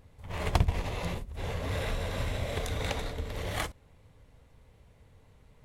prise de son de regle qui frotte